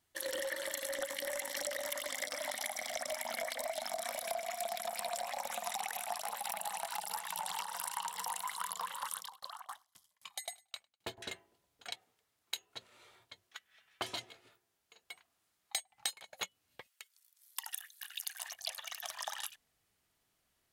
Pouring water from jug
drip, dripping, drop, drops, giessen, giesskanne, jug, kanne, liquid, por-out, pour, pouring, rain, raining, shower, splash, wasser, water, watering-can, wet